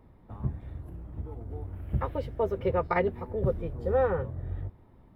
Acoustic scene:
car